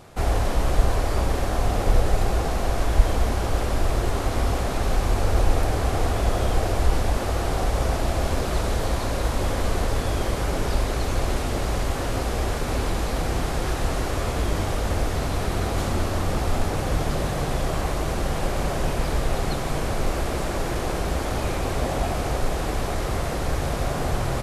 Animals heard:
American Goldfinch, Blue Jay, unidentified bird